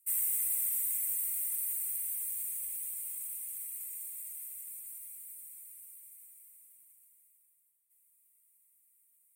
Hot steam leaking from a pipe. It's actually made from a ticking noise "Fast Ticking Slowing Down" with paulstretch applied in Audacity
ambiance, ambience, ambient, atmo, atmos, atmosphere, audacity, background, background-sound, boiling, field-recording, fog, hiss, hot, ice, leaking, nature, noise, paulstretch, pipe, smoke, soundscape, steam, warm, water, white-noise